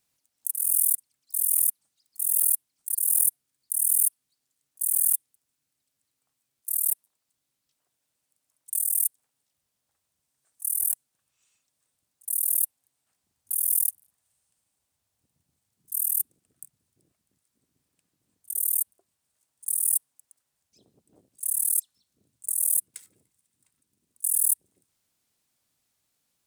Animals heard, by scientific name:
Eugaster guyoni